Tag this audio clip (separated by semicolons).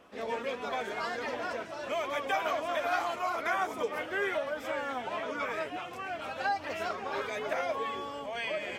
arguing; basketball; crowd; Cuba; Cubans; ext; loud; medium; men; shouting; walla